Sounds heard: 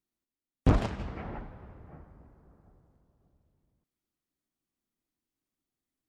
boom, explosion